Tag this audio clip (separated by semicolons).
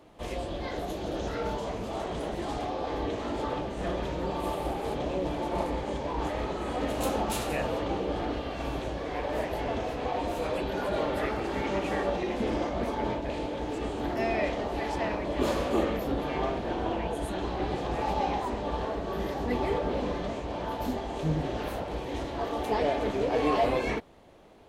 ambience; America; Department-store; shop; shopping; store; US